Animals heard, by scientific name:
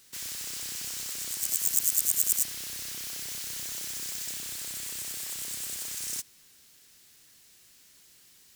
Pseudochorthippus parallelus